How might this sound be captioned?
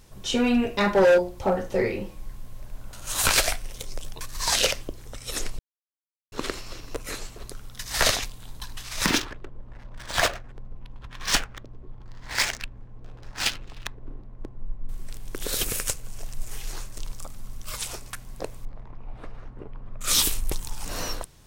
chewing apple
Chewing an apple.
chewing, apple, fruit, eat, bite, crunch, eating